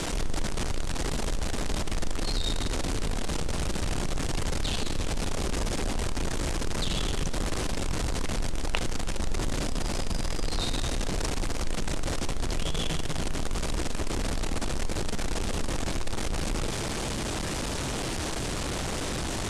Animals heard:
Black-throated Green Warbler, Blue-headed Vireo